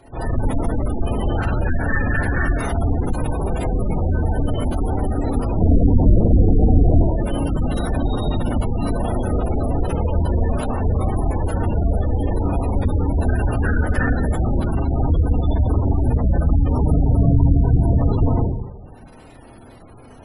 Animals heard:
American Robin